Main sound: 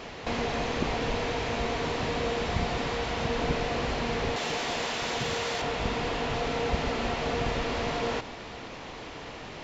fan